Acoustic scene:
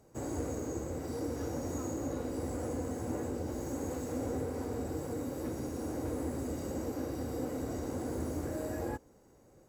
subway